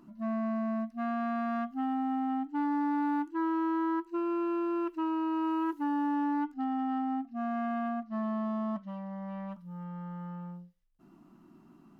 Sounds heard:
wind instrument and woodwind instrument, musical instrument, music